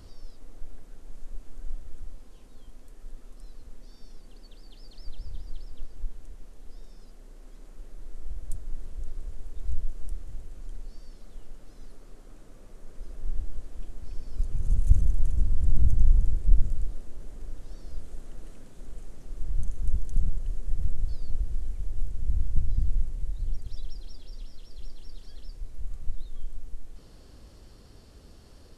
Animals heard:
Hawaii Amakihi